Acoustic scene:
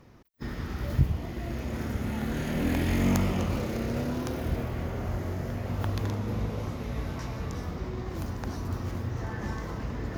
street